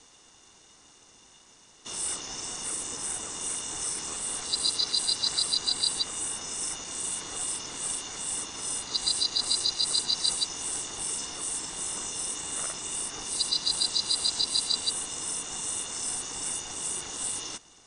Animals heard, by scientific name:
Leptodactylus notoaktites, Phyllomedusa distincta